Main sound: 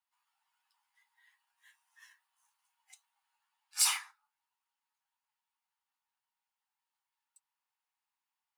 sneeze